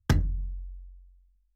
WATERKICK FOLEY - HARM 01
Bass drum made of layering the sound of finger-punching the water in bathtub and the wall of the bathtub, enhanced with harmonic sub-bass.
kick, bassdrum, percussion, foley